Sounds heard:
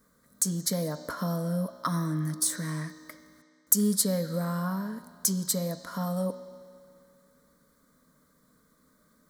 female speech and woman speaking, speech, human voice